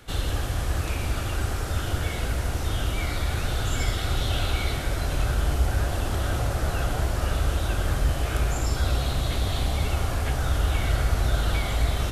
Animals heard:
American Crow, Black-capped Chickadee, Northern Cardinal